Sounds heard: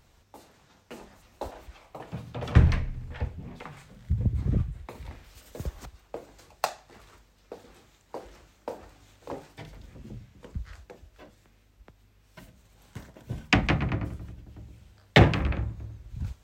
footsteps, light switch, wardrobe drawer open close